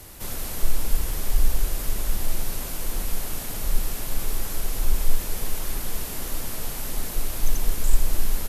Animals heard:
White-crowned Sparrow